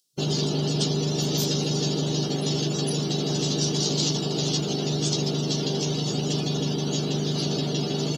Bus starting driving stopping
The sound from inside a bus, starting, driving along and then stopping to let off passangers